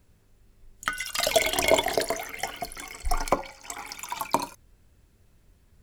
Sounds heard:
liquid